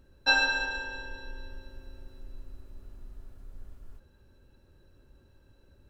Toy records#01-C3-03
Complete Toy Piano samples. File name gives info: Toy records#02(<-number for filing)-C3(<-place on notes)-01(<-velocity 1-3...sometimes 4).
instrument, instruments, sample, studio, toy, toypiano, toys